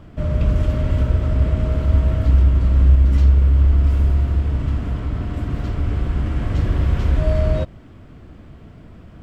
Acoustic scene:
bus